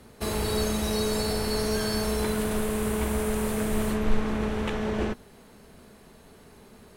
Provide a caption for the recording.
A train stopping at a calm station, passing by the mic.
{"fr":"Arret d'un train","desc":"Un train arrive dans une gare calme.","tags":"train arret gare stop"}
by, bypass, passing, station, stopping, train